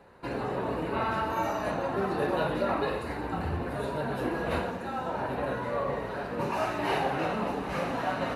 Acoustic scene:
cafe